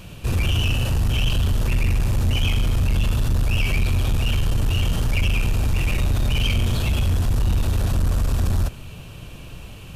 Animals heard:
American Robin